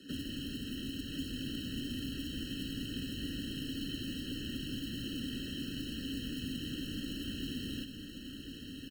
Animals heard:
Black-throated Green Warbler